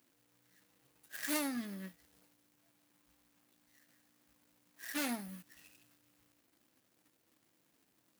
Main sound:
sigh